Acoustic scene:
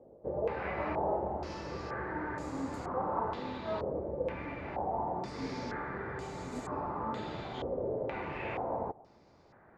subway station